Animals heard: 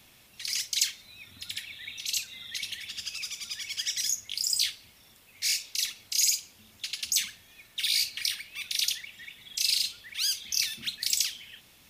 White-browed Sparrow-Weaver